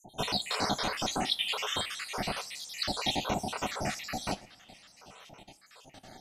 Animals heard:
Black-throated Blue Warbler, Red-eyed Vireo